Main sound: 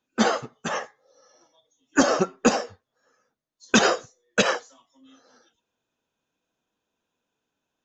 cough